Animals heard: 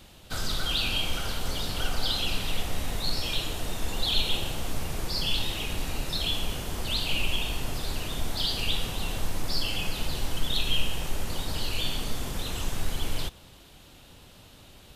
American Crow, Ovenbird, Red-eyed Vireo